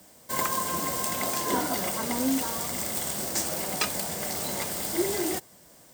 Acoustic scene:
restaurant